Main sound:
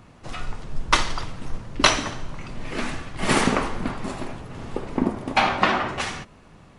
hammer